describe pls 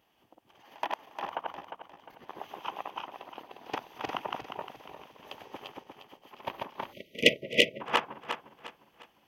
Newspaper Flipping
paper, new, pages, Newspaper, turning, flip